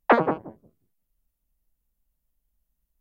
Loose/Deny Casual 2
a quick 'you loose' sound with a no-no feel... part 2